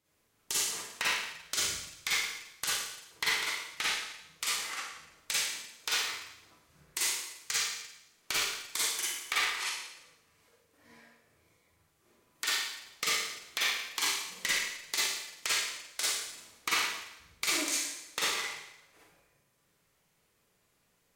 Training Swords Swordfight
Recorded with a black Sony digital IC voice recorder.